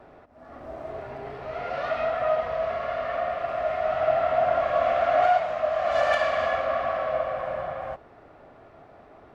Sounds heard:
race car and auto racing, car, motor vehicle (road), vehicle